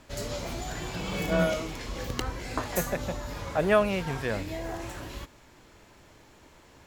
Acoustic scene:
restaurant